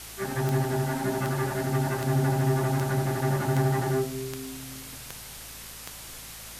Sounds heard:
bowed string instrument, musical instrument, music